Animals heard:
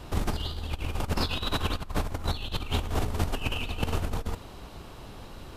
Red-eyed Vireo